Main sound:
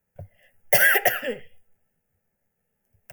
throat clearing